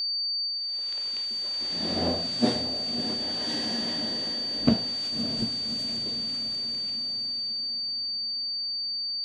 Getting up from the office chair
Chair, Furniture, Office